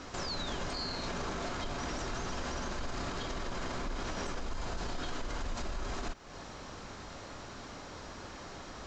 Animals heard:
Common Tody-Flycatcher, Rufous-collared Sparrow